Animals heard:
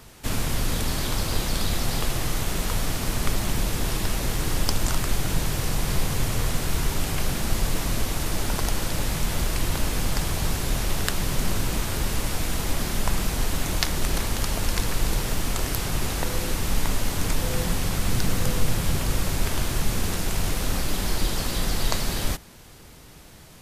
Ovenbird